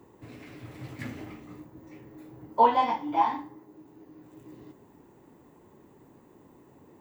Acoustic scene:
elevator